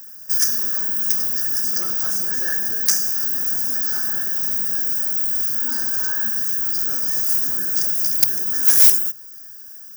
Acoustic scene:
crowded indoor